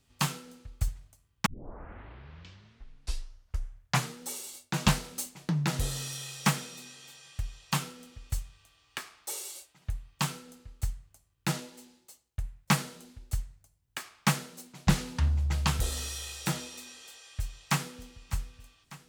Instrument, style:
drum kit, soul